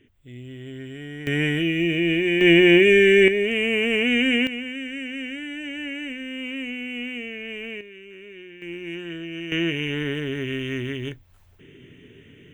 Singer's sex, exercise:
male, scales